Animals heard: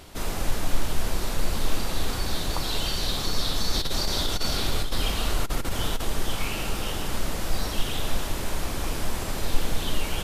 Ovenbird, Red-eyed Vireo, Scarlet Tanager